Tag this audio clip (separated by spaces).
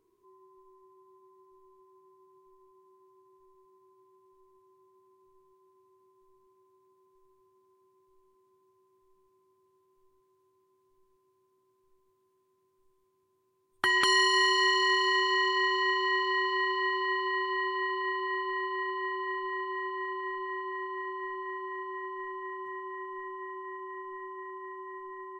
bell bowl brass bronze chime clang ding drone gong harmonic hit meditation metal metallic percussion ring singing-bowl strike tibetan tibetan-bowl ting